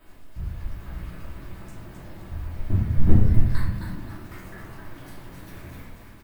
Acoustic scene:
park